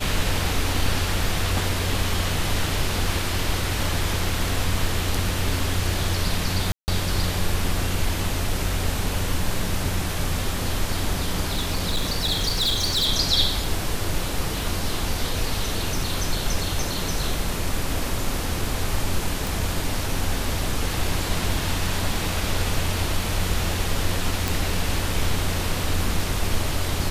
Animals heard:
Ovenbird